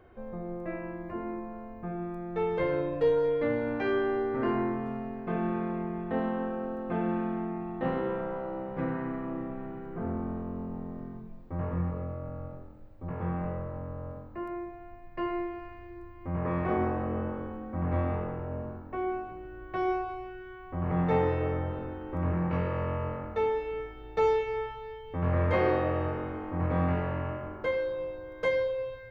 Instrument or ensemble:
solo piano